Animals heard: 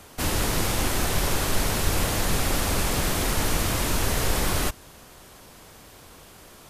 Common Raven